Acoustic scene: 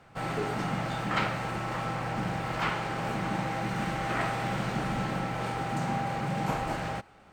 cafe